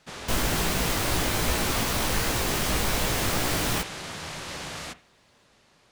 Walking behind a waterfall
Walking behind the Sgwd Yr Eira Waterfall in Wales, UK. Recorded with a Zoom H5 with an MSH-6 stereo mic on a calm winter afternoon.